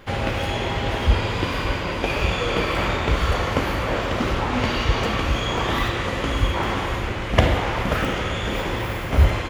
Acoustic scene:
subway station